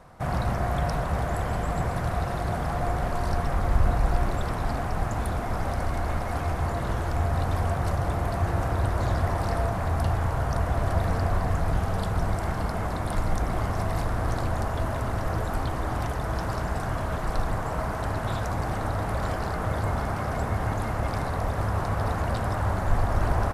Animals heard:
White-breasted Nuthatch, unidentified bird